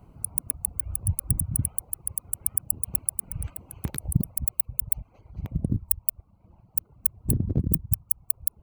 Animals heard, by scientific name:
Decticus albifrons